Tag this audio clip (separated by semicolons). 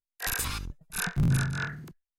random; glitch